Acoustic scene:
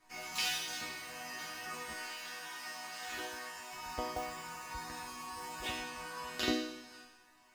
restroom